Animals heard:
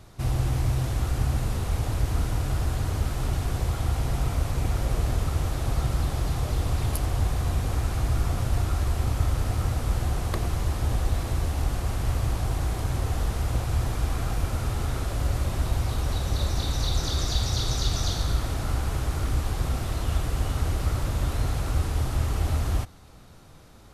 American Crow, Ovenbird